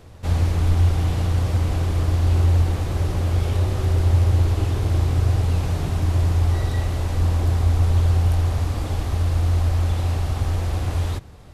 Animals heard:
unidentified bird